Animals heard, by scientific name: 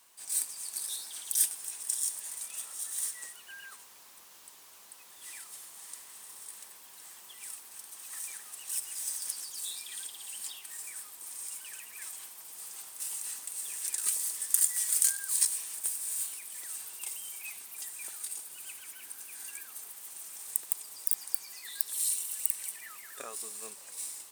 Bicolorana bicolor